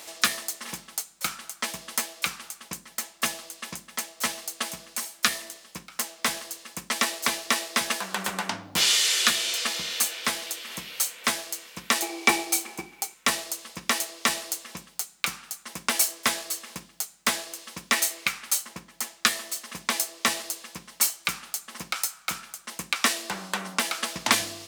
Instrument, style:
drum kit, dance